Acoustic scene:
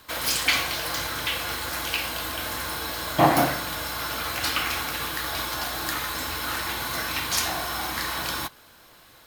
restroom